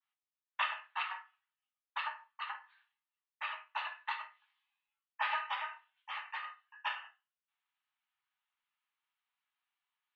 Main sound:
cough